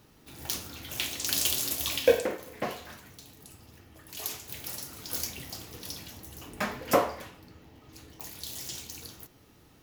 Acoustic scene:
restroom